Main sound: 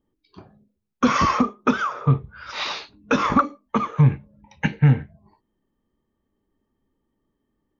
cough